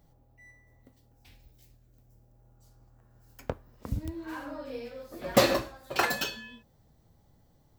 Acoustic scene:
kitchen